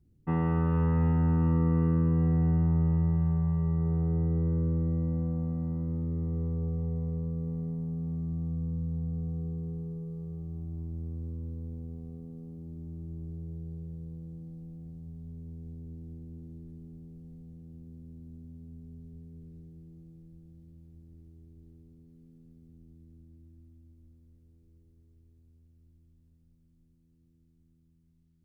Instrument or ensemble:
grand piano